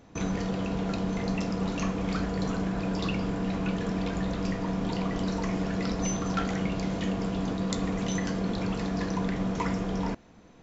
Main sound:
pump